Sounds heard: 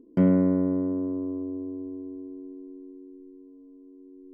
acoustic guitar, guitar, plucked string instrument, musical instrument, music